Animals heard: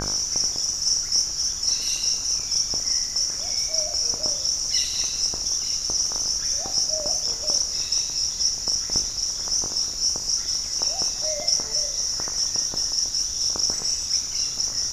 Black-faced Antthrush, Cobalt-winged Parakeet, Hauxwell's Thrush, Russet-backed Oropendola, unidentified bird